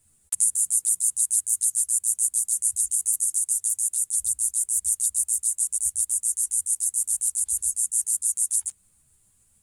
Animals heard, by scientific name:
Diceroprocta texana